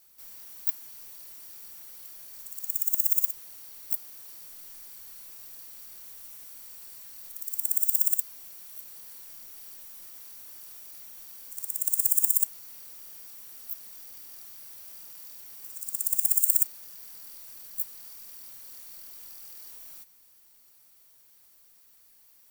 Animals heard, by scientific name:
Chrysochraon dispar